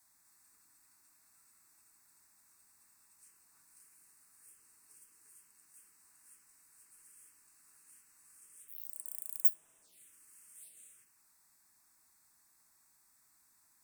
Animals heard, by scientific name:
Poecilimon nobilis